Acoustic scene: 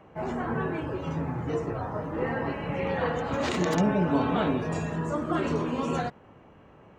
cafe